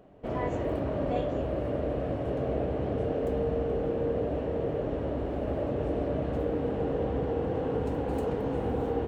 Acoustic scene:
subway